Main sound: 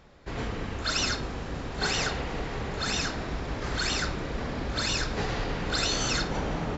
slide rail